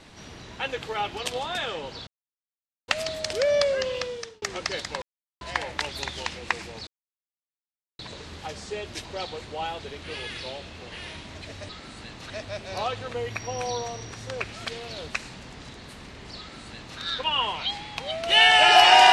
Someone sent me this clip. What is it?
philadelphia independencehall rear
Behind Independence Hall in Philadelphia recorded with DS-40 and edited in Wavosaur.
city, field-recording, independence-hall, philadelphia